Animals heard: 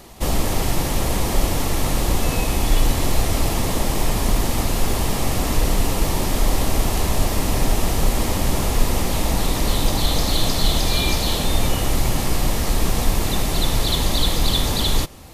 Hermit Thrush, Ovenbird